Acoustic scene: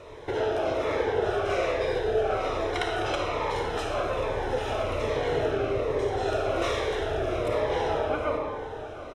crowded indoor